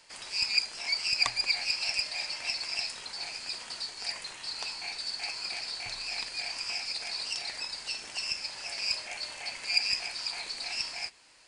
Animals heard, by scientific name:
Boana raniceps, Dendropsophus minutus, Dendropsophus nanus, Elachistocleis matogrosso, Pithecopus azureus